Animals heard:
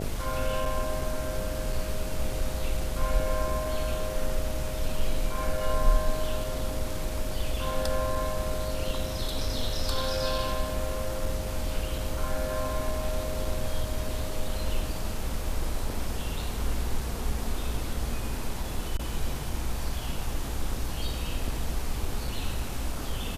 Ovenbird, Red-eyed Vireo, Wood Thrush